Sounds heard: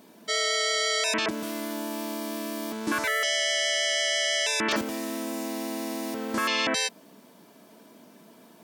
keyboard (musical), musical instrument, music